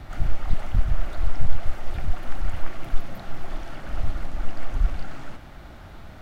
000102 0179S3 denniston stream sounds
Quiet small stream in Upstate New York in the fall. NTG-2, Tascam-DR-60D
flow, gurgle, water